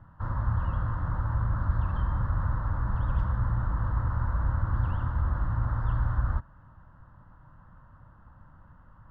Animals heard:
Red-eyed Vireo